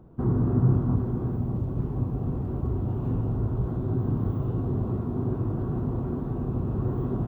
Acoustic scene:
car